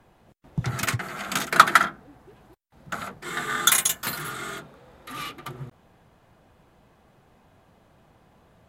Sound Description: Put money in a parking ticket machine and printing a parking ticket
Recording Device: Zoom H2next with xy-capsule
Location: Universität zu Köln, Humanwissenschaftliche Fakultät, Herbert-Lewin-Str.
Lat: 50,9345
Lon: 6,9219
Recorded by: Sandra and edited by: Sandra and Andreas